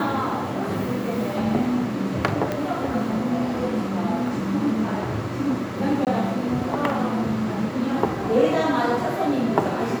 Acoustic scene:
crowded indoor